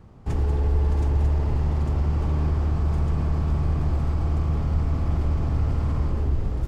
Minibus SFX - start, idle drive, stop, engine off
Interior start, driving, stop and engine shut off of a toyota minibus.
Recorded with Holophone H3d and Rode NTG3 through a Sound Devices 788T.
Lightly processed through Pro Tools.
idle, bus, driving, vehicle, minibus